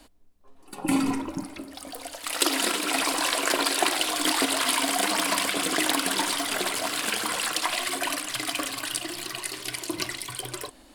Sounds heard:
trickle and dribble, toilet flush, pour, liquid, domestic sounds and home sounds